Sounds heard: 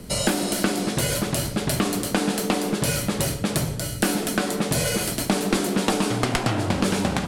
drum, drum kit, percussion, musical instrument, music